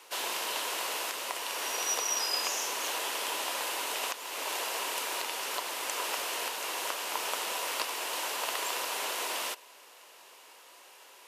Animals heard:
Black-throated Green Warbler, Ovenbird